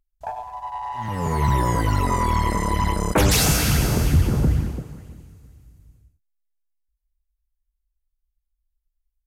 HITS & DRONES 25
broadcasting, Fx, Sound